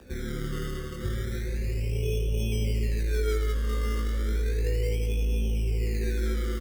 Dark Cave Background 2
A second dark ambient background sfx sound creating a mysterious feeling for your game. Perfect for cave, dungeon, horror, creepy, etc.
Looping seamless.